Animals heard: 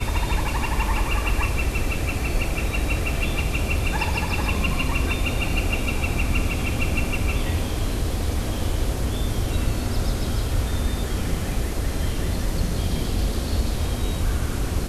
Northern Flicker